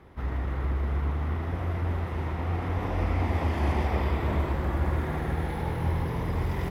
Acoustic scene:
street